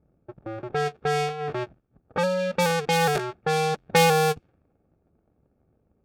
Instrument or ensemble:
acoustic guitar